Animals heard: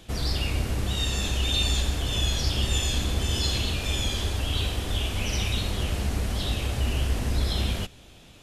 Blue Jay, Red-eyed Vireo, Scarlet Tanager